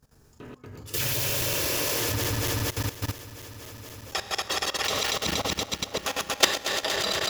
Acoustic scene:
kitchen